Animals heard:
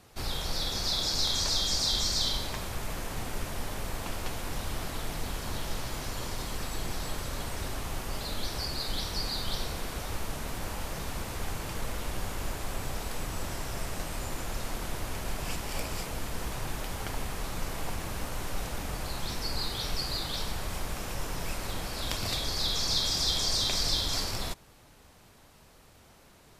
Common Yellowthroat, Golden-crowned Kinglet, Ovenbird